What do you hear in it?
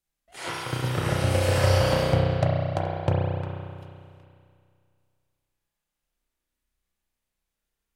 Balloon inflating while straining it. Recorded with Zoom H4